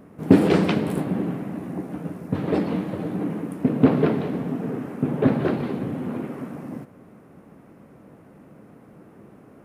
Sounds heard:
fireworks, explosion